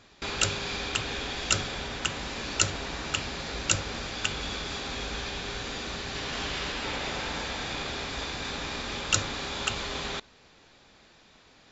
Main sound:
valve